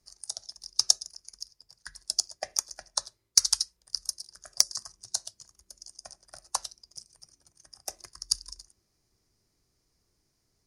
014 - Sisor switch keyboard.L
Sound of a cougar scissor switch keyboard.
computer, keyboard, keystroke, laptop, mouse, noise, office, pc, scissor, switch, tone, type, typing